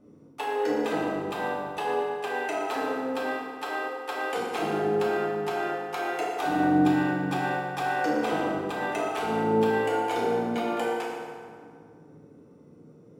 FLEX Melody
Melody Madded in flex as well u can use free
flstudio, free, loops, music